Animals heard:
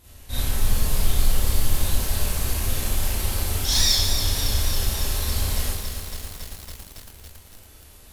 Eurasian Skylark, Hawaii Amakihi